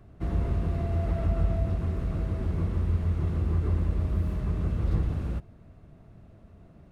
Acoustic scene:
subway